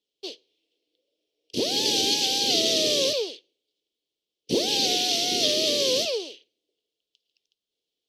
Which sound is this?
Hempstead Ata Hemel st24le straight die grinder grinding wood four times.